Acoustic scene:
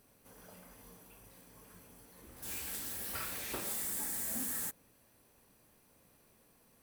restroom